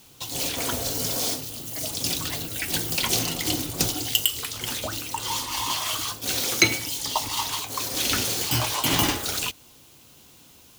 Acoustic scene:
kitchen